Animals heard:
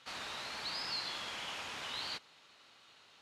Eastern Phoebe, Eastern Wood pewee, Scarlet Tanager